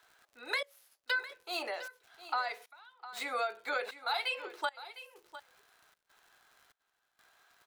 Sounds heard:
yell, shout, human voice